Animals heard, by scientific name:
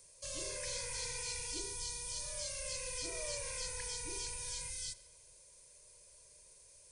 Leptodactylus labyrinthicus, Leptodactylus podicipinus, Physalaemus albonotatus